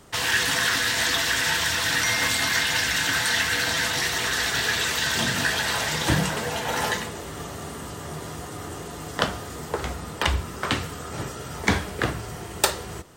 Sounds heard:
footsteps, light switch, phone ringing, toilet flushing